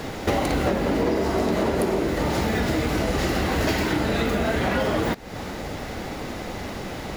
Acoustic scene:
crowded indoor